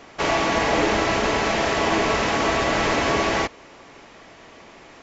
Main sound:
fan